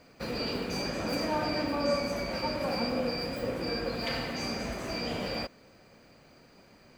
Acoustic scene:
subway station